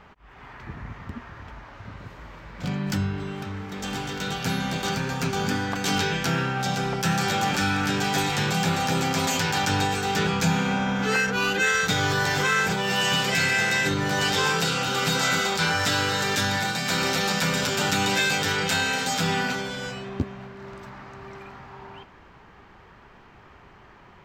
Easy going upbeat sound